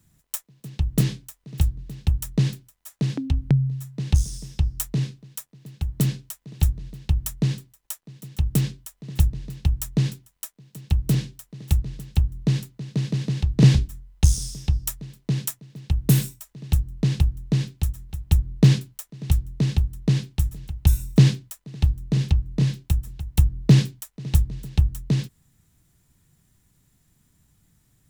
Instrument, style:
drum kit, funk